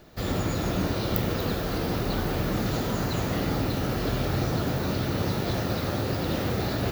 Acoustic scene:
park